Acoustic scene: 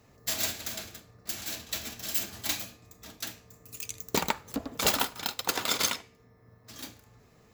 kitchen